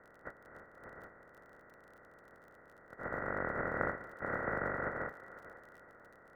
este es el sonido de una goma impactando con el suelo, grabado con un movil de alta gama.